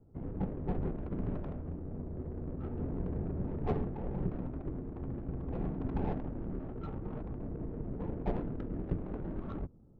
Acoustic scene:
bus